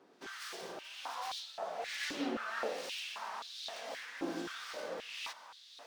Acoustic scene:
cafe